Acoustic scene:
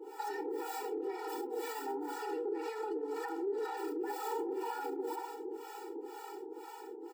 restaurant